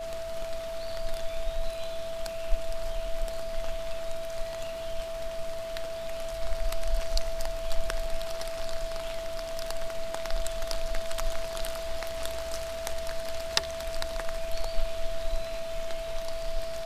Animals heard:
Black-throated Blue Warbler, Eastern Wood pewee